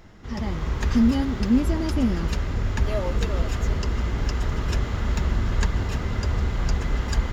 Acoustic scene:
car